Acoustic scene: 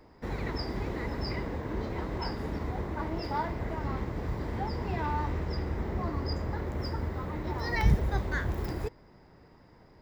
residential area